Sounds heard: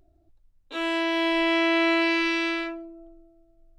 bowed string instrument, musical instrument, music